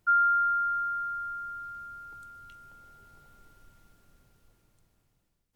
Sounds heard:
marimba and xylophone, mallet percussion, percussion, musical instrument, music